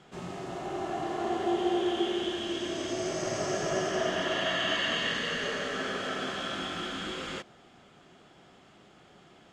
sound from home to horror soundscape
sounds from home manipuleret with audacity effects and paulstretch.
horror, spooky, horror-effects, scary, creepy, horror-fx